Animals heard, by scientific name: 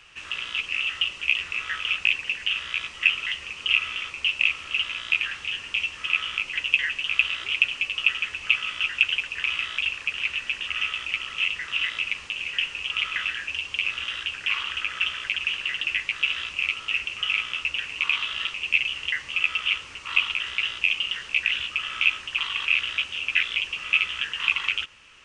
Boana bischoffi, Scinax perereca, Sphaenorhynchus surdus